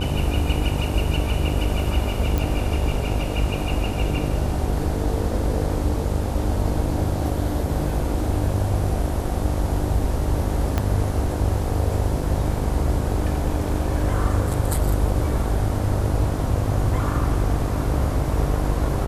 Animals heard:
Northern Flicker, Red-bellied Woodpecker